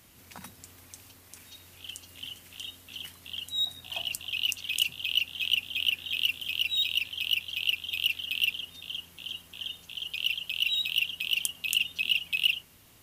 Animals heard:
Pygmy Batis, Yellow-breasted Apalis